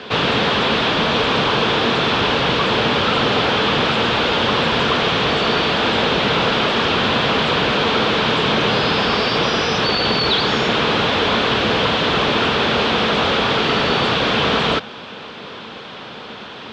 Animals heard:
Black-throated Green Warbler